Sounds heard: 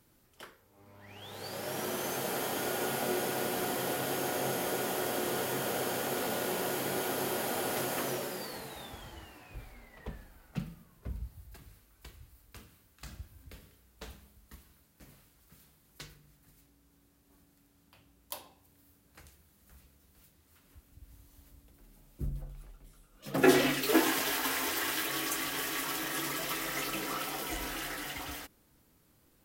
footsteps, toilet flushing, vacuum cleaner